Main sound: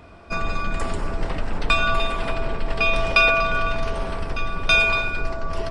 train